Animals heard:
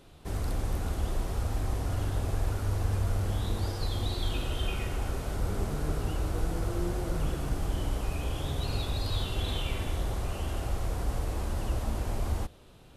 Veery